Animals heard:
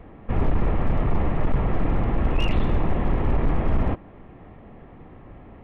Blue-headed Vireo